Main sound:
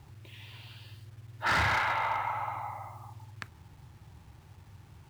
sigh